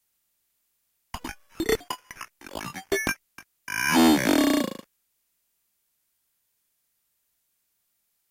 A short sample from a speak and spell toy that I've circuit bent, recorded into my computer via the headphone output of the toy.
toy, bent, circuit